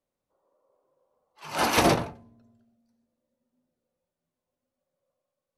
Chimney - Open and close
A smithy's chimney is opened and closed for ventilation.